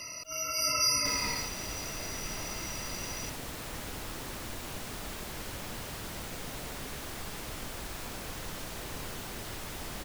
Sounds like a teleportation device powering down maybe?